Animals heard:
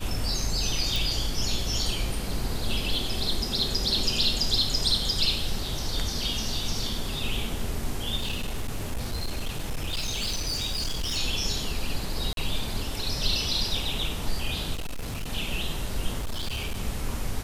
Eastern Wood pewee, Indigo Bunting, Mourning Warbler, Ovenbird, Pine Warbler, Red-eyed Vireo